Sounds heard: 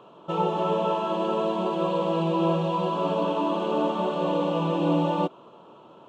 singing, musical instrument, human voice, music